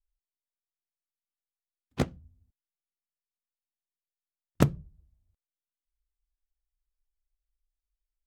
phone book drop on table and push
Dropping a phone book on a table and giving it a little push.
Recorded with H5 Zoom with NTG-3 mic.
Please note: No phone books were harmed in the making of the audio (sorry about the trees).
phone, white, push, drag, yellow, pages, book, drop, table